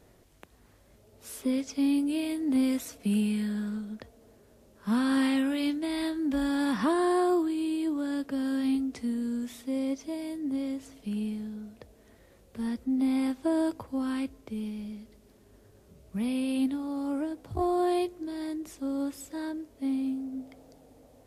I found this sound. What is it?
rmr morphagene reels - fine day 01
fine day vocals for the make noise morphagene
make-noise, eurorack, morphagene, reels